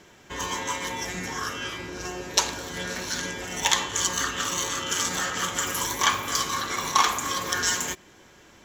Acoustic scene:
restroom